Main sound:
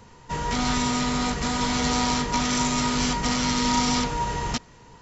slide rail